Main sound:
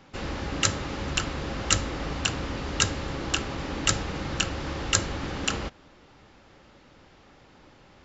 valve